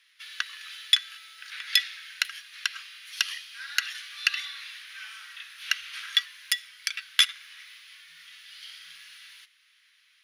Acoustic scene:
restaurant